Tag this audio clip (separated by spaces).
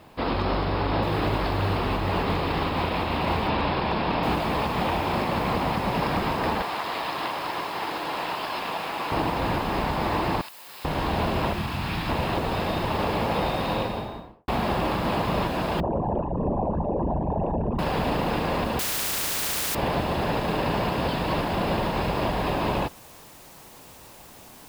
Traffic Cars Transport Automobiles Wet Lorries Rainy Town